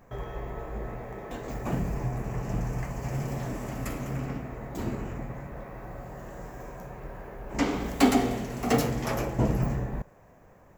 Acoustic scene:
elevator